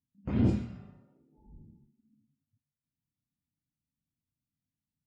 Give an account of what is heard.
tin plate trembling